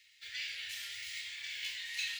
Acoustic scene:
crowded indoor